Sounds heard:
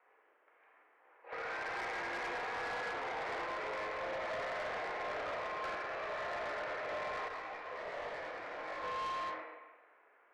vacuum cleaner